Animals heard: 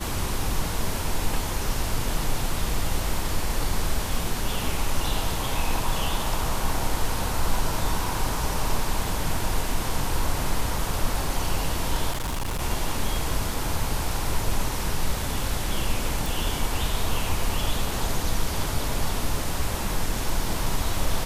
Scarlet Tanager